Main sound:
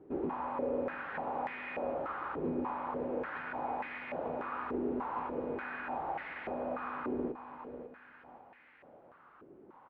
slide rail